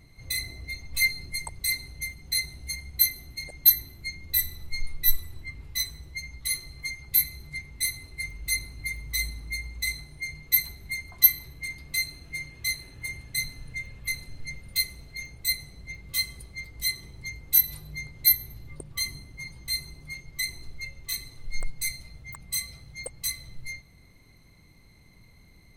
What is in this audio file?
Sonido de robot viejo y destartalado andando.
Solo para carcaza, no motor.
24-48